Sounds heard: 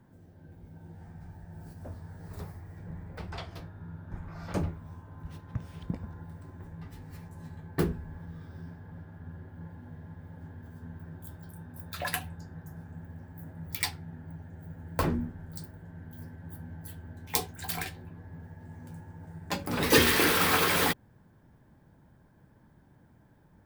door open close, toilet flushing